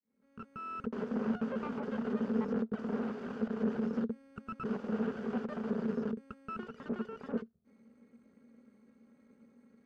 Bend Deluxe
A series of glitches from a circuit bent toy guitar, recorded shortly before the circuit blew.
Circuit-Bending, Circuit-Bent, Glitch, Malfunction